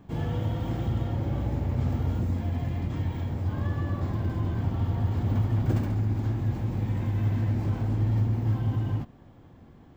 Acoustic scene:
bus